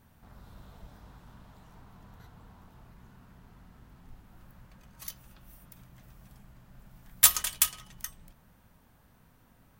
Sounds of a metal outdoor gate latch opening and closing